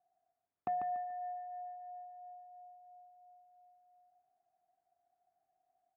Wine glasses crashing
crashing, glasses, Wine